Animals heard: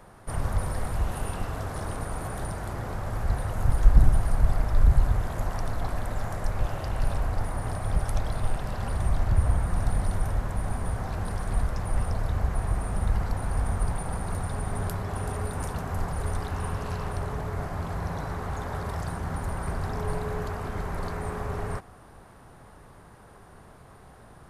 Tufted Titmouse